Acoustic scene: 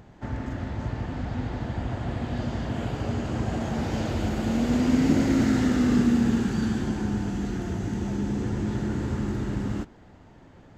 residential area